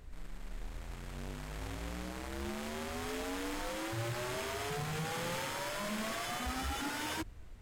I was playing a bit in LMMS and I came up with a few risers